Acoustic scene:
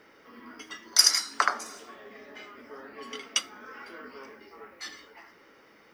restaurant